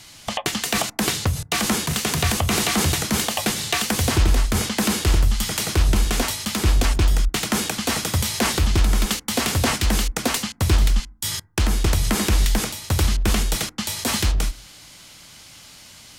Devine Kids Lucille break
Lucille is chillin
in the lounge. She has been untainted and is still a virgin to mega
processing, you can slice and mash these beats as you want too. She is
also a child of the mathematical Equation 3.14 (Pi)
breakbeat, battery, idm, glitch, amen, breakcore